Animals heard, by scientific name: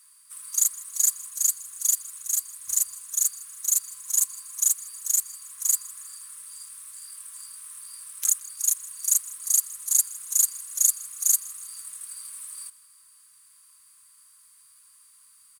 Pholidoptera macedonica